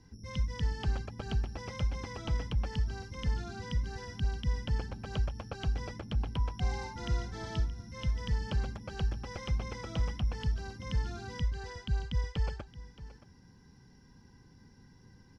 A simple tune which is different but catchy.
This was created from scratch by myself using psycle software and a big thanks to their team.
game, rave, synth, techno, experimental, electro, club, waawaa, electronic, intro, blippy, gaming, drum-bass, hypo, dub-step, glitch-hop, loopmusic, bounce, dance, drum, ambient, beat, game-tune, loop, bass, Bling-Thing, effect, acid, trance, dub